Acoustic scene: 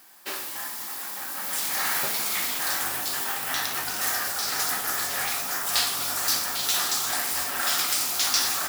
restroom